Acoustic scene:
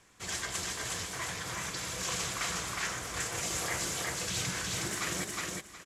kitchen